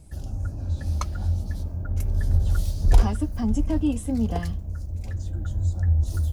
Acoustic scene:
car